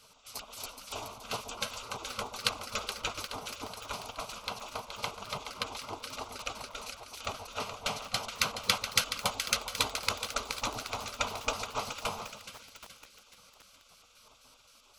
Billeter Klunz 50kg forging hot steel.